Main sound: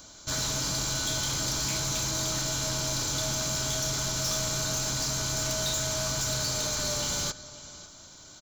pump